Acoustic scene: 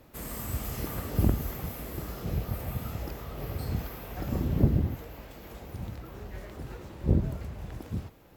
subway station